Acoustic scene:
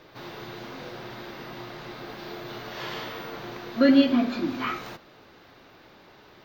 elevator